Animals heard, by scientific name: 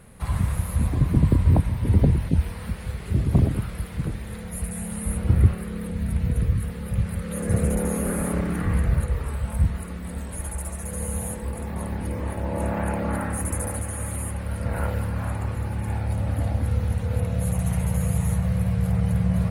Pauropsalta mneme